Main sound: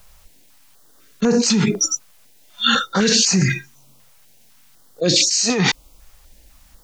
sneeze